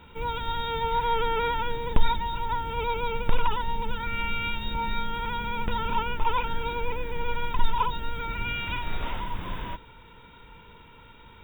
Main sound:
mosquito